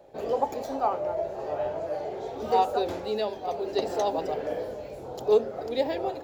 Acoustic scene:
restaurant